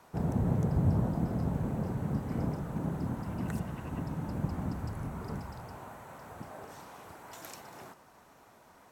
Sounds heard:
thunder, thunderstorm